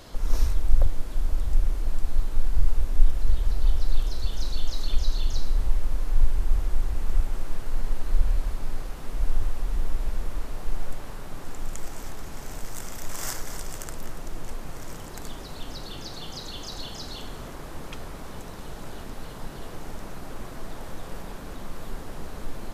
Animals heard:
Black-throated Blue Warbler, Ovenbird